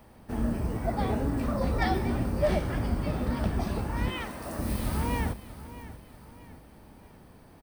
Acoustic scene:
park